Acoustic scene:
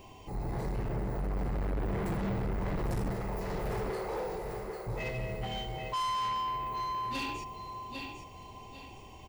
elevator